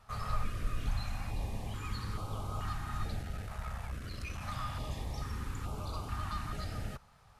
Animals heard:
Canada Goose, Red-winged Blackbird